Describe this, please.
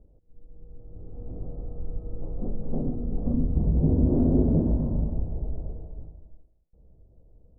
An elevator opening its doors. Recorded with Zoom H4 and edited with Audacity.
field-recording, machine